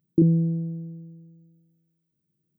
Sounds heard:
piano, keyboard (musical), musical instrument, music